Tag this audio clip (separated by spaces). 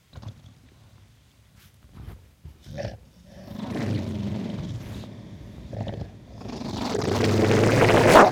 perro mascota